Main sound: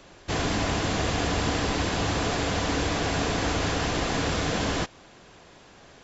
fan